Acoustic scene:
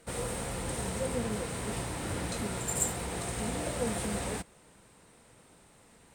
subway